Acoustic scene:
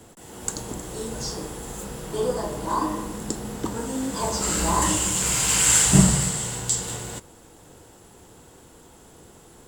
elevator